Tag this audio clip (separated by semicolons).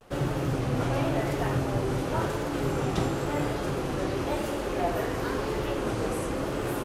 departing; railroad; station; train